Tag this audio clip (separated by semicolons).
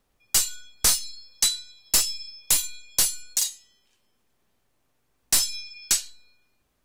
Medieval; Sword; Fight; Battle; Fantasy